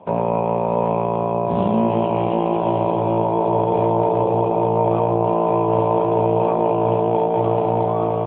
Throat singing with few layers
vocal, overtone, throaty, male, voice, throat